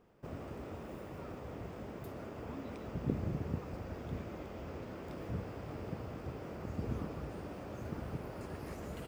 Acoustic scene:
park